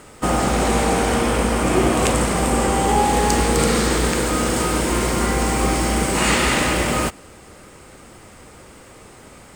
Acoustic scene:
subway station